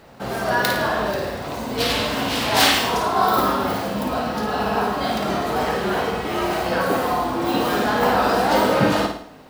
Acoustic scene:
cafe